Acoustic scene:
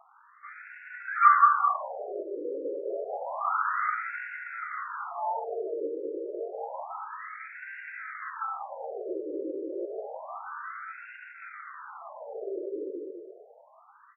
residential area